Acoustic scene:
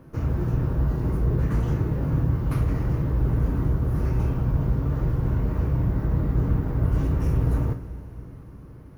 subway station